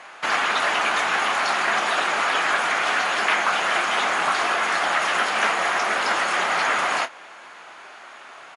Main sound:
sneeze